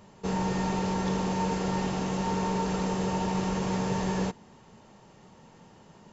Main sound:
pump